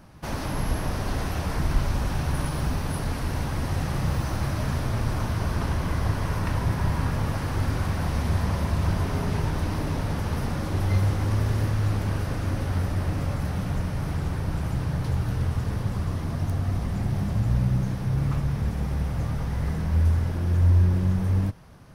street ambiance brooklyn
Recorded from my Brooklyn balcony. General distant street noise, some voices, wind, car doors. One loud car honk.